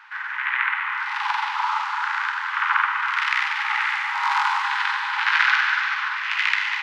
electronic reverberated pulses sequence
pulses, synthesizer, transformation